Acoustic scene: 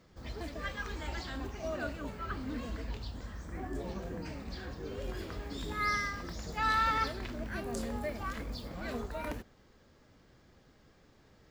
park